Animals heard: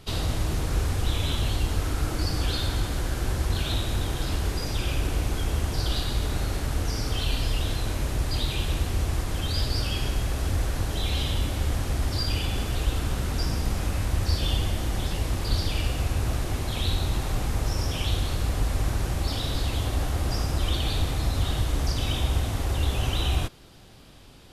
Red-eyed Vireo